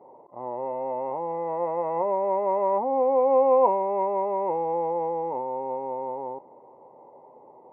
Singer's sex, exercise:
male, arpeggios